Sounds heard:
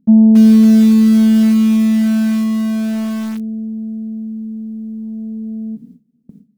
bass guitar, guitar, plucked string instrument, musical instrument, music